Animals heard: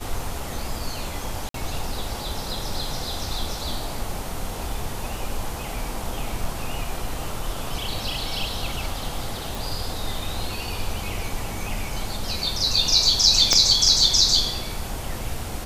American Robin, Black-and-white Warbler, Eastern Wood pewee, Mourning Warbler, Ovenbird